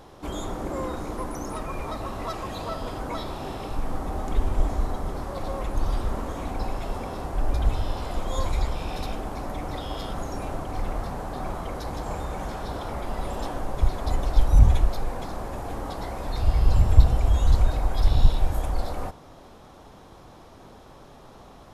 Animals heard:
Brown-headed Cowbird, Canada Goose, Common Grackle, Red-winged Blackbird, unidentified bird